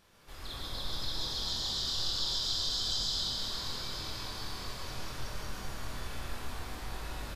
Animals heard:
Blue Jay, Ovenbird, Winter Wren